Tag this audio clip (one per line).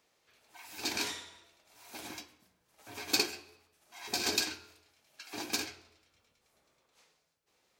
bathroom
campus-upf
toilet
toilet-paper
toilet-paper-roll
unrolling
UPF-CS13